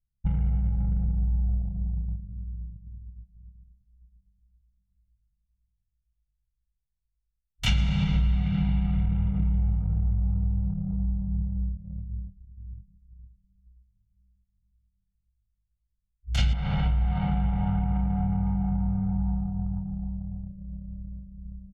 various metal impact sounds I recorded in a playground using piezo mics, with added reverb.
Piezo-> Piezo buffer-> Sony PCM M10.